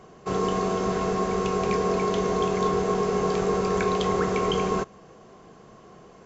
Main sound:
pump